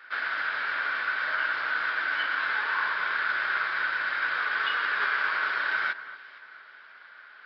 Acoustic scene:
subway station